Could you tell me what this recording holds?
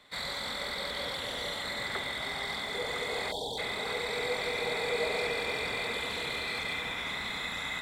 Barred owls, cow, wind, & fall field crickets (Neches riverbottom)
Recorded on Nov. 21, 2013 in the river-bottom of the Neches River (12am-4am). Used 2 NT1A mics and a Tascam DR-680 with Busman mod. Cardioid mics were spaced at 21cm with a 120-degree angle. Recorder channels were both set to high gain, which brought in a whole lot of extra detail.
The Story
My original goal was to record fall field crickets that night. I got that, plus a bunch of extra sounds I didn't expect. You'll hear Barred owls calling (the most talkative of all owl species) - I think there were 3 (1 up close and 2 far off). If it sounds like a howler monkey in the far-off distance, that's one of the calls the Barred owl makes. That's at about -2:13 or +2:23. It's hard to tell what it is at first. If you've ever heard this type of owl, then you'll notice 2 different ones. Their sounds overlap - one is hooting and one sounds like a howler monkey. And yes, you'll also hear a cow bellowing at -1:35 or +3:33. Not real sure where it came from - no fields, pastures, or farmland nearby.